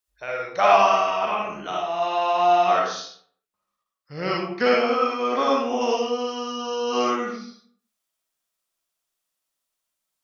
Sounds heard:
singing, human voice